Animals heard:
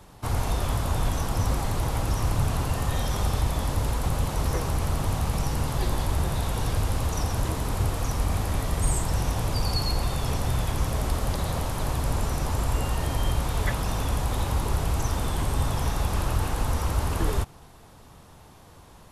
Eastern Kingbird, Red-winged Blackbird, unidentified bird